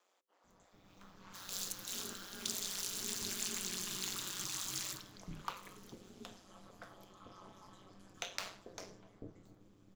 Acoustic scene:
restroom